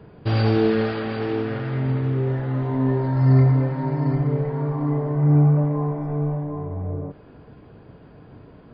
Lost in the dark 01
game, video-game, space, cavern, dark, generated